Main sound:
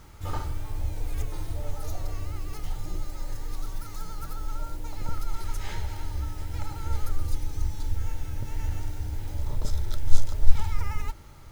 mosquito